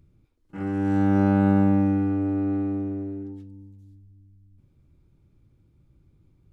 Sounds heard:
bowed string instrument, musical instrument, music